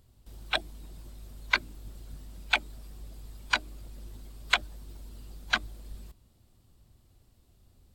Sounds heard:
clock, mechanisms